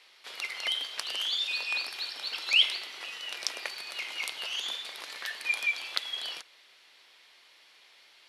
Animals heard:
Hawaii Amakihi, Iiwi